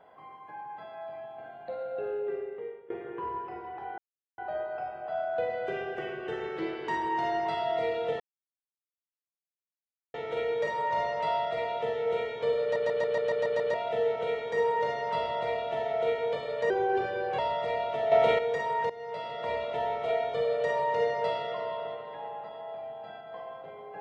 Weird Piano/Synth Snippet
synth, weird, piano, piece